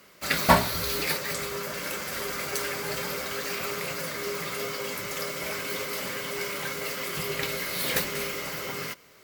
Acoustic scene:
restroom